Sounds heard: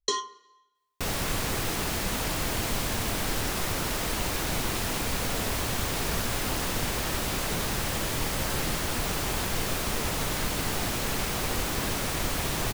cowbell, bell